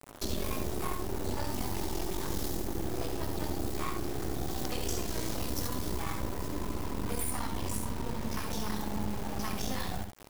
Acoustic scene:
subway